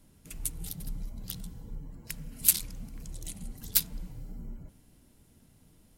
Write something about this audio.
Hyacinthe remove place elastic beaded bracelet edited
remove place elastic beaded bracelet